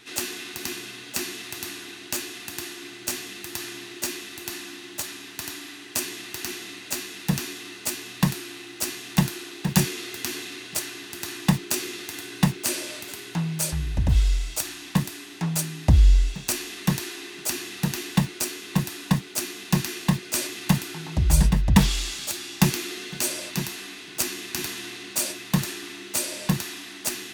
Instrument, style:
drum kit, jazz